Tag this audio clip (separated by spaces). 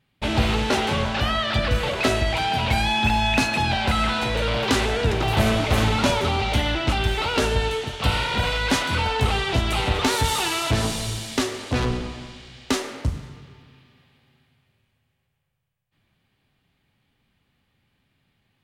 solo bigband orchestra guitar